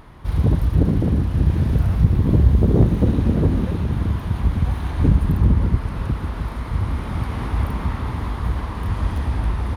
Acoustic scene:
street